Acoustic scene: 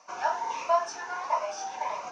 subway